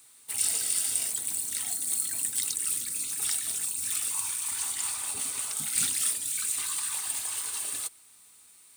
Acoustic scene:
kitchen